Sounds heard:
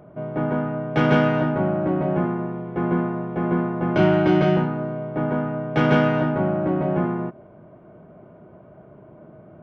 piano, keyboard (musical), musical instrument, music